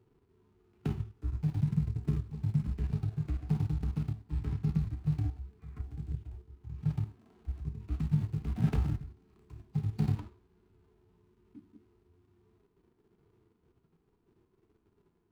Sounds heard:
keyboard typing